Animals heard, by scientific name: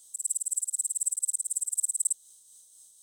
Tettigonia cantans